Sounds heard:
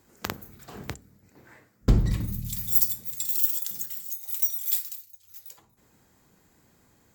door open close, footsteps, keychain